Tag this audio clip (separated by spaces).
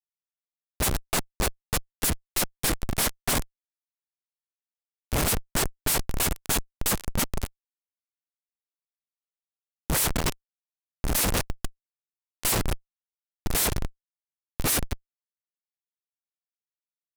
santa shake christmas music bells clause claus